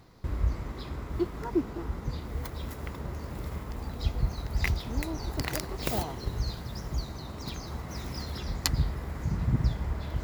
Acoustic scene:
park